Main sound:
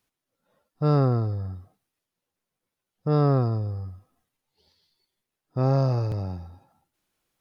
sigh